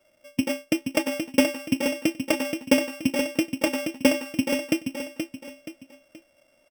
JV bongo loops for ya 3!
Closed micking, small condenser mics and transient modulator (a simple optical compressor he made) to obtain a 'congatronic' flair. Bongotronic for ya!
bongo, congatronics, loops, samples, tribal, Unorthodox